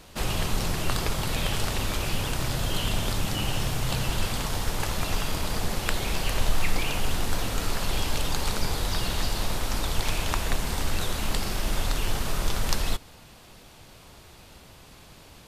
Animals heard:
Scarlet Tanager